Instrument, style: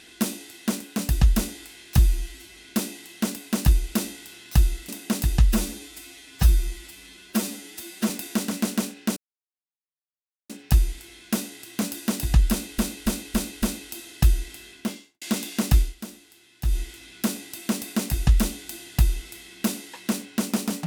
drum kit, rock